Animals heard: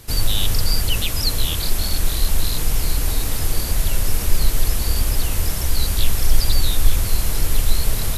Eurasian Skylark